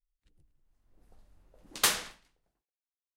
Sound of whip, recorded with ZOOM, no fx!